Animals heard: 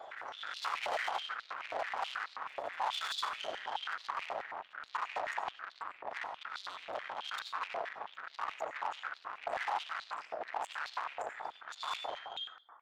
Black-capped Chickadee